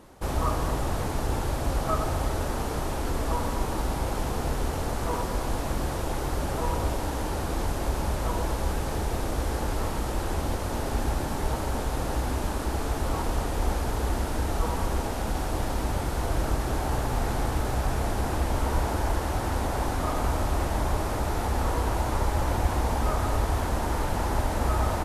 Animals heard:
Canada Goose